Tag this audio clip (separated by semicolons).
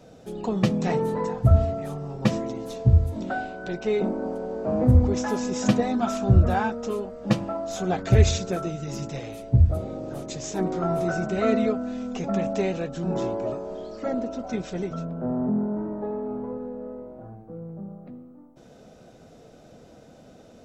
hop; jazz; lo-fi; lofi